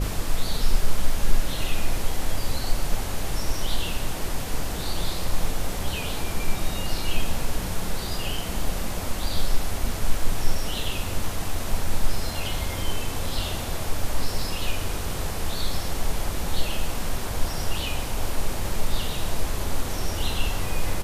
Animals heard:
Hermit Thrush, Red-eyed Vireo